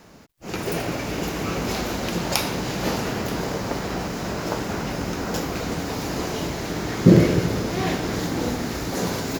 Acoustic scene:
subway station